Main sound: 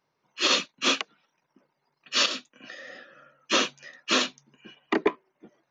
sniff